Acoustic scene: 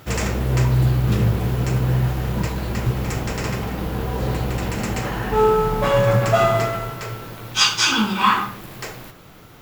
elevator